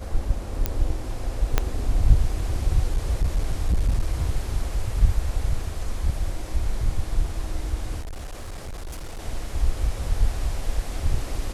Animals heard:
Red-winged Blackbird